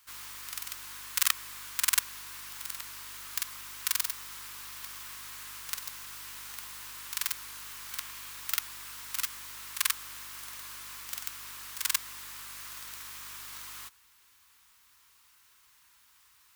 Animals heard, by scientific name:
Poecilimon zimmeri